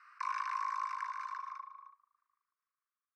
vibraslap large01
Large vibraslap single hit.
latin, percussion, quijada, rattle, special-effect, vibraslap